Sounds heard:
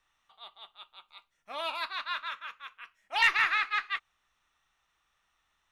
laughter, human voice